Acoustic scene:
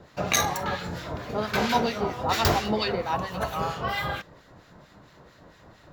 restaurant